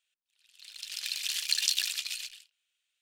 Rattle crescendo
Crescendo sample for a wood and seeds rattle for virtual instruments